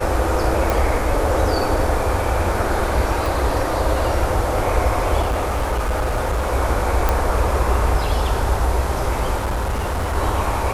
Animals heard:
Gray Catbird